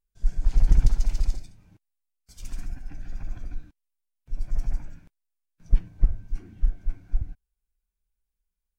dh flutter collection
I took a plastic ruler and went crazy with it in front of my microphone.